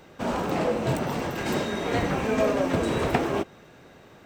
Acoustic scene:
subway station